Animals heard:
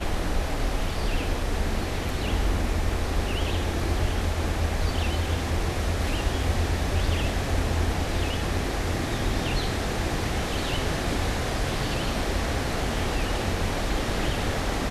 Red-eyed Vireo